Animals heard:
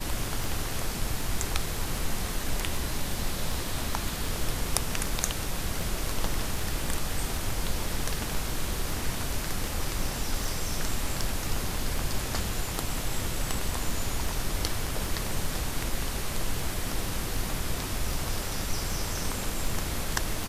Blackburnian Warbler, Golden-crowned Kinglet